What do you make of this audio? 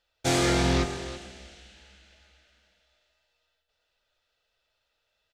guitar and drums (1/4) 90bpm Fsus